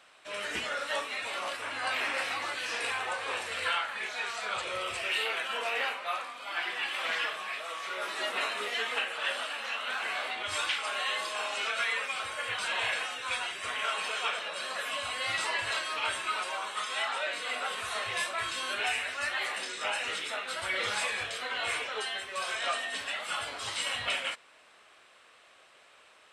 kisielice after renovation250810
25.08.2010: about 22.30 in Kisielice Club on Taczaka Street in the center of Poznan. the opening after club renovation.
bar, club, crowd, field-recording, music, noise, people, poland, poznan, pub, voices